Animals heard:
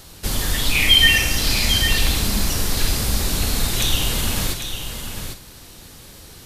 Chestnut-sided Warbler, Mourning Warbler, Red-eyed Vireo, Wood Thrush